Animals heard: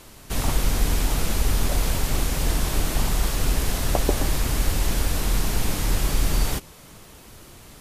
Black-throated Green Warbler